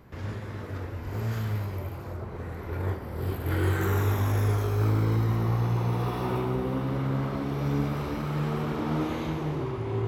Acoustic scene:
street